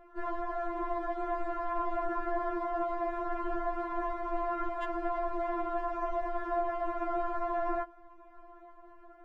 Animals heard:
Black-capped Chickadee